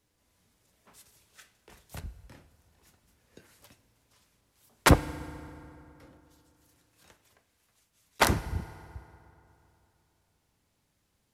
pancakes being dropped onto a plate from around one meter distance, could be used as a punch sound